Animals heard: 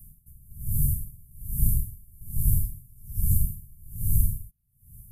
Fox Sparrow, Mountain Chickadee, Mountain Quail, Western Tanager